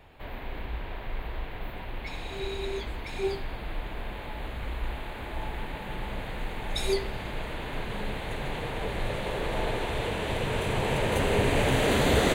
Train arriving at Khotkovo station around 18.30 10 Oct 2021